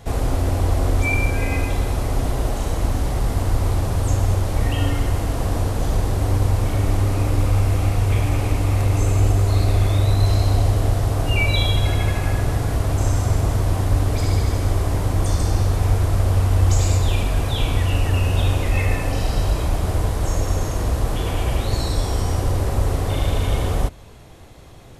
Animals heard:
Eastern Wood-Pewee, Wood Thrush